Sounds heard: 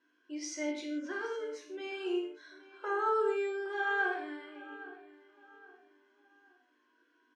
female singing, human voice, singing